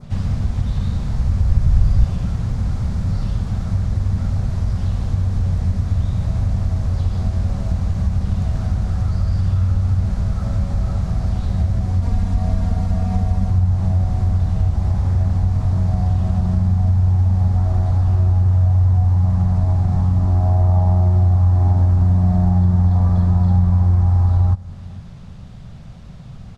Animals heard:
Ovenbird, Red-eyed Vireo